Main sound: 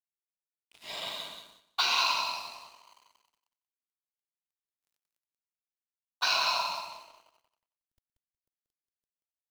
sigh